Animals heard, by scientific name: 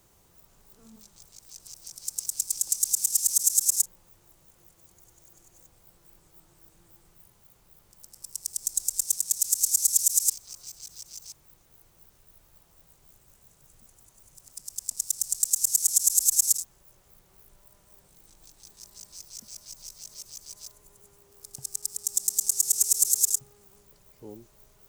Chrysochraon dispar